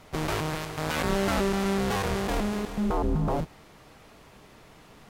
a simple background melody with smurgler synth. 4/4. 120bpm. 4 bars in length.
background, rhythmn, smurgler, synth, synthesiser